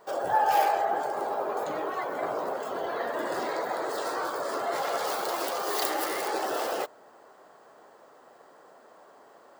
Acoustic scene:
residential area